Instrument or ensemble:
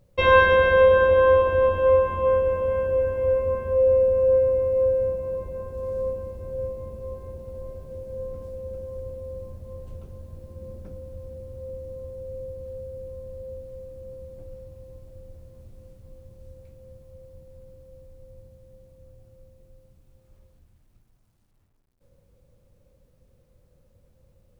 grand piano